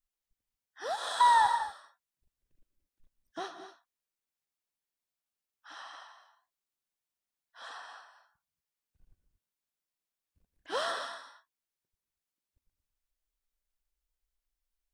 Woman's harmonics - gasps
A various series of gasps with woman's harmonics, ranging from surprised to pain.